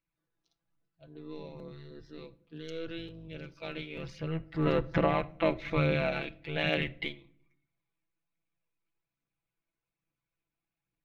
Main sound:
throat clearing